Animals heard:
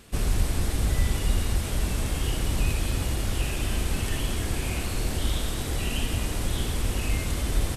Scarlet Tanager, Wood Thrush